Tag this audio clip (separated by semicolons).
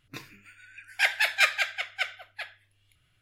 witch; witchy; female; laugh; granny; grandma; woman; girl